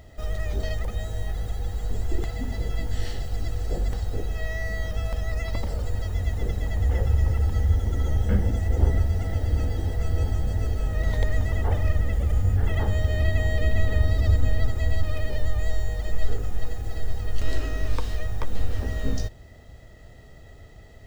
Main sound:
mosquito